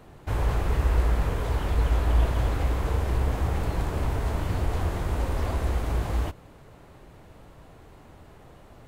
lake 4 3ch
Birds on small lake in the city. Tweet. Noise of leaves. Music from cafe placed near. Rumble of city in the background.
Recorded: 16-06-2013.
XY-stereo + central channel variant.
Tascam DR-40 internal mic + Pro Audio TM-60
It isn't 2.1 sound! It's stereo + central channel which recorded by super-directional microphone.
atmosphere, soundscape, Omsk, field-recording, lake, trees, background, leaves, atmo, background-sound, noise, town, tweet, ambiance, rumble, wings, ambient, ambience, city, Russia